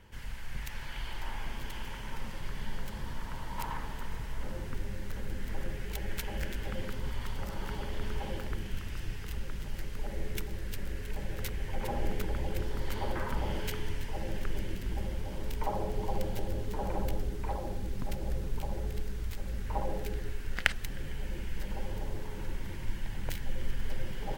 GGB suspender SE12SW
Contact mic recording of the Golden Gate Bridge in San Francisco, CA, USA at southeast suspender cluster #12. Recorded December 18, 2008 using a Sony PCM-D50 recorder with hand-held Fishman V100 piezo pickup and violin bridge.
cable, sample, Golden-Gate-Bridge, V100, contact-microphone, wikiGong, sony-pcm-d50, piezo, Fishman